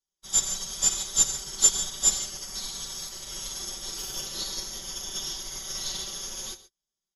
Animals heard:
Hauxwell's Thrush